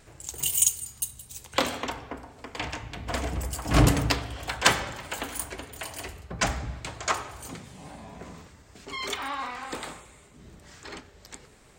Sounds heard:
door open close, footsteps, keychain